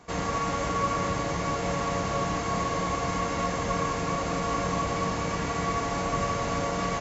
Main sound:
fan